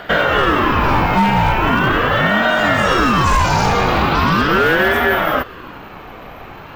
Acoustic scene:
subway station